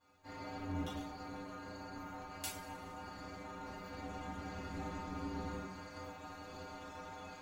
The atmospheric sounds of Tshwane University of Technology around 18:00 in the evening.